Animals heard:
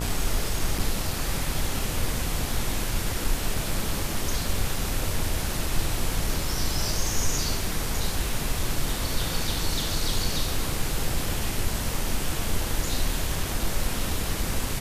Blackburnian Warbler, Least Flycatcher, Northern Parula, Ovenbird